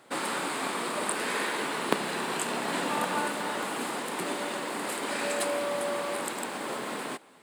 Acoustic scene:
residential area